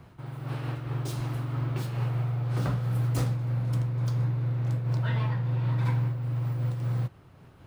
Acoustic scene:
elevator